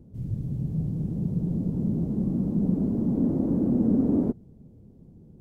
noise sweep
filter sweeps in different lengths made with eurorack elements
club, dance, drop, dub, dub-step, EDM, effect, electro, electronic, filter, fx, glitch-hop, house, minimal, noise, rave, sweep, techno, trance, trap, white